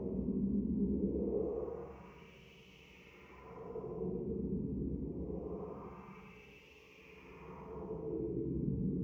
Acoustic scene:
car